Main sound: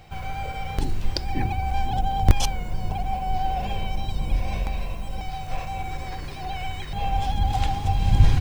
mosquito